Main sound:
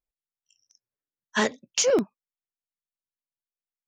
sneeze